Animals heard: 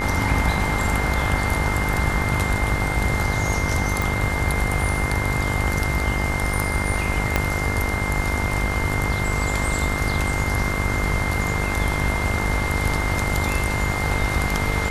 Common Yellowthroat, Gray Catbird